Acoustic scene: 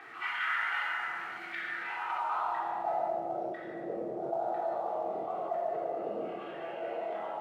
restroom